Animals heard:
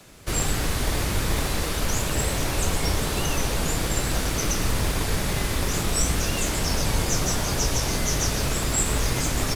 Chestnut-capped Brushfinch